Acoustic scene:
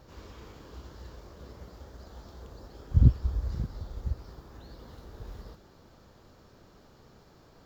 park